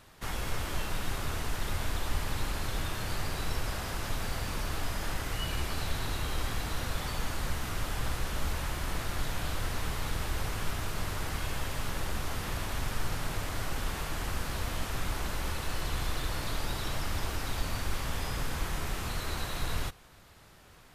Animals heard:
Ovenbird, Winter Wren